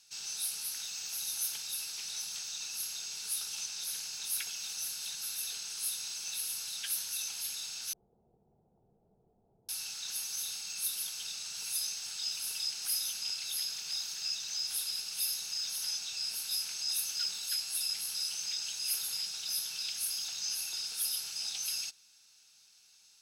Thailand jungle night heavy crickets2 night tone
Thailand jungle night heavy crickets
night, Thailand